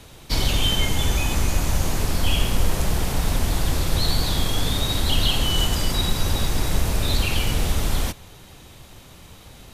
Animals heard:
Black-and-white Warbler, Eastern Wood pewee, Hermit Thrush, Ovenbird, Red-eyed Vireo